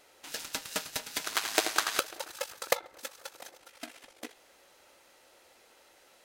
up in space, echomania, crunchy